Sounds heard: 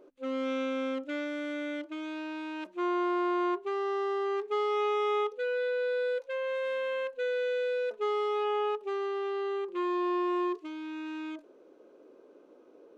wind instrument and woodwind instrument, musical instrument, music